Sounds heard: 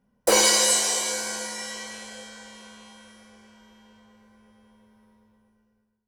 crash cymbal, cymbal, percussion, musical instrument, music